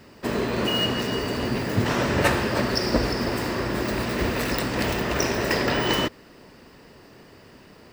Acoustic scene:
subway station